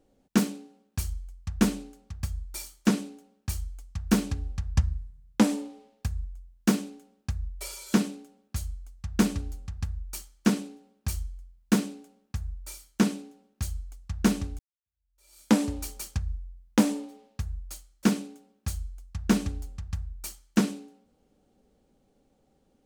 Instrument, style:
drum kit, funk